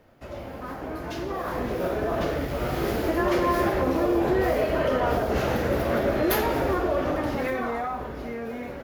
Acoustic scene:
crowded indoor